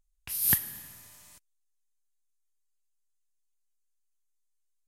airpipe swoosh 03
sound of pipe